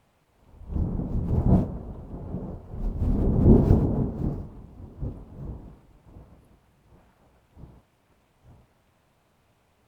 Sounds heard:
thunder, thunderstorm